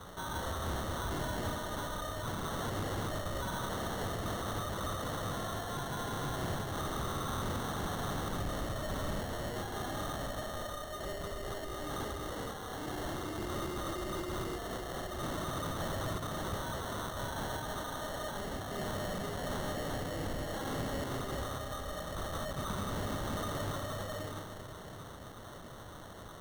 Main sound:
mosquito